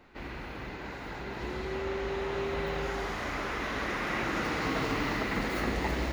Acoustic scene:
residential area